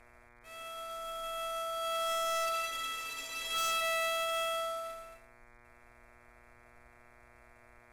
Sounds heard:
bowed string instrument, musical instrument, music